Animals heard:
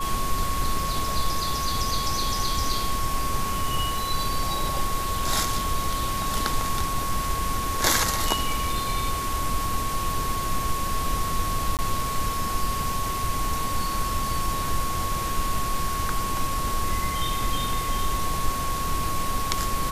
Black-throated Green Warbler, Hermit Thrush, Ovenbird